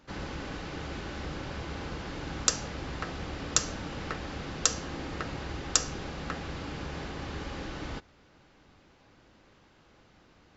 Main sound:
valve